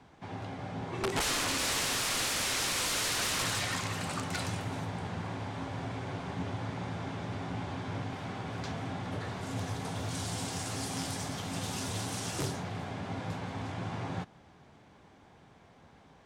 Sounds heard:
running water, toilet flushing